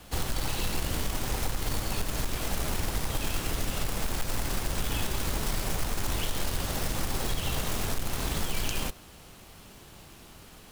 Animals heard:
Black-throated Green Warbler, Red-eyed Vireo